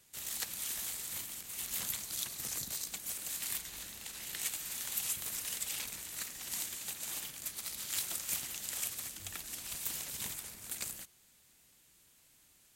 FXSaSc Moving Soft Plants Leaves Close ASMR 3
Moving Soft Plants Leaves Close ASMR 3
Recorded with Zoom H6, XY